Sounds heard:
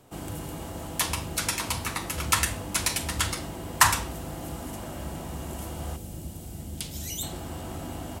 keyboard typing, microwave, window open close